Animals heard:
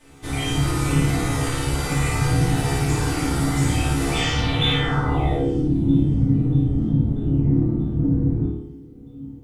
Black-headed Grosbeak, Orange-crowned Warbler